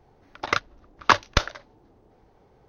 I created this by opening and closing the blot on an Airsoft gun